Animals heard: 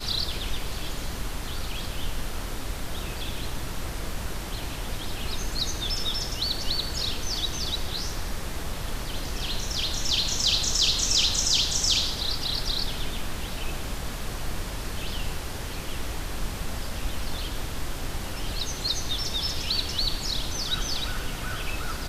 American Crow, Indigo Bunting, Mourning Warbler, Ovenbird, Red-eyed Vireo